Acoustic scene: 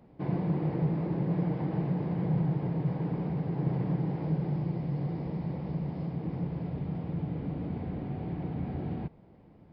subway